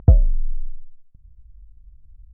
Just some hand-made analog modular kick drums
Kick, Modular, Synth, Analog, Recording